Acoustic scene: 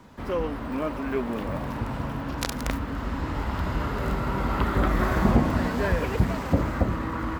street